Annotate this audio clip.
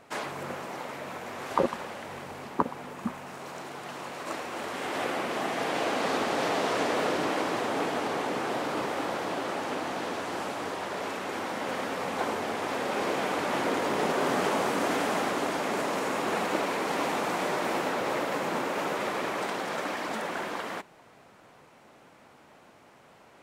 Ocean waves washing up on a Rocky California beach.